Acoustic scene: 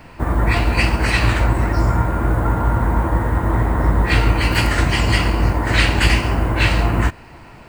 park